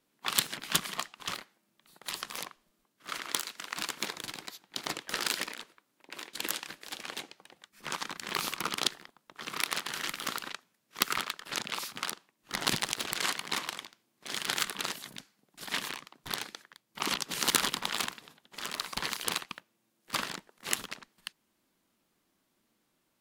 Newspaper / Paper Bag MAnipulation
Hand manipulation, thick paper bag.